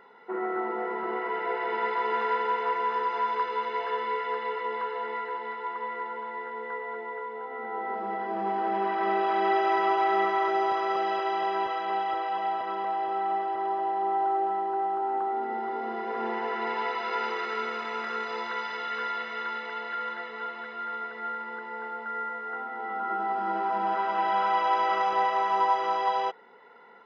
atmo pad
Three pads combined.
Reason 9.
ambient, atmo, atmosphere, atmospheric, electronic, hypnotic, pad, secret